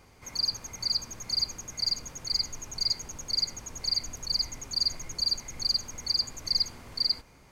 crickets chirping (with other bugs)
night, cricket, crickets, insects, ambience, field-recording, nature, summer, bug, chirp, bugs, insect, zoomh5